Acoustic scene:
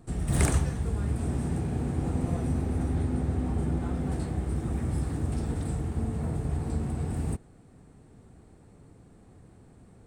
bus